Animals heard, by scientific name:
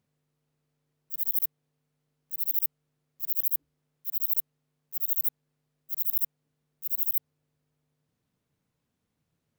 Platycleis intermedia